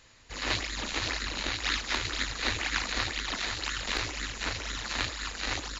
Space Static
By phasing a normal radio static noise, I made this strange sound.